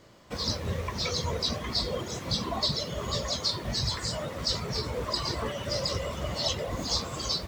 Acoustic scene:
park